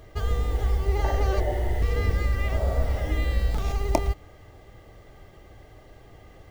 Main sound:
mosquito